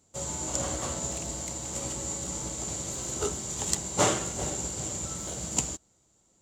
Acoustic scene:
cafe